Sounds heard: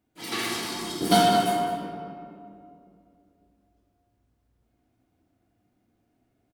dishes and pots and pans, domestic sounds and home sounds